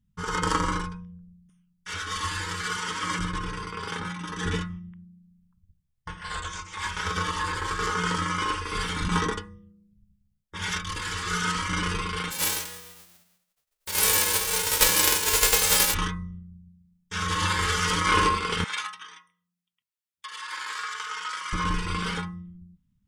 MetalScrape-Piezo2
Metallic scraing sound. Contact microphone recording with some EQ.